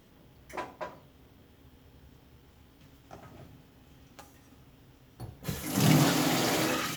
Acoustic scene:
kitchen